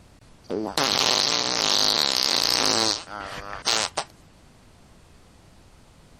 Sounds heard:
fart